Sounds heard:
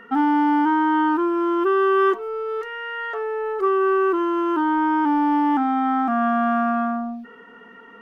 wind instrument and woodwind instrument, musical instrument, music